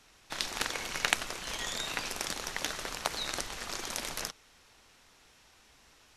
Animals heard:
Iiwi